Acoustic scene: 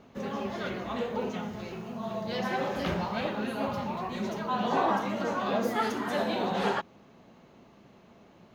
crowded indoor